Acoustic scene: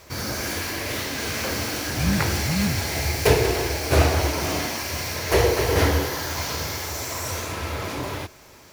restroom